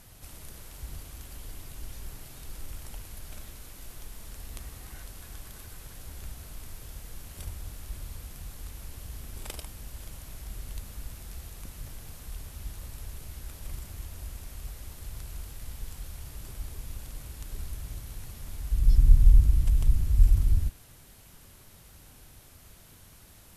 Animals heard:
Erckel's Francolin, Hawaii Amakihi